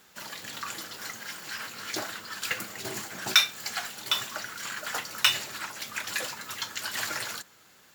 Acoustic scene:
kitchen